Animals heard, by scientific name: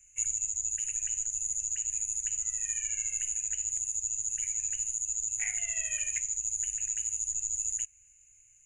Leptodactylus podicipinus, Physalaemus albonotatus